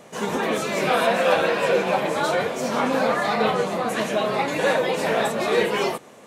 Atmos of a popular bar in the Western burbs of Melbourne, recorded on an iPhone.